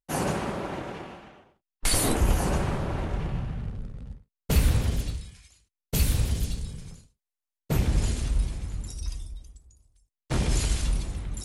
Molotov Cocktail/Fiery Explosion
Some sounds I produced for a game I've been developing for years. I often create dozens of options before I choose one, so I figured I'd share some of them here. Hope you find some use out of them!
Thanks to kinrage95 for the use of his "Molotov" sound effect which I used heavily and combined with a variety of other sounds. Here's a link to that sound effect:
fiery-bang, fiery-explosions, fiery-explosion, molotov-cocktail-hit, cardassian-bullshit, molotov-cocktail-explosion, fiery-impact, fiery-blast, fiery-boom, molotov, molotov-cocktail, molotov-cocktail-impact, molotov-blast, fiery-nova